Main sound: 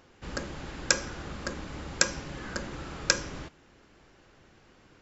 valve